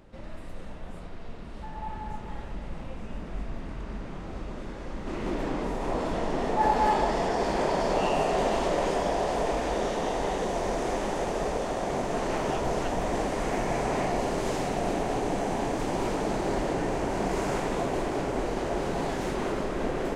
Subway Platform Noise with Passing Train
nyc, underground, train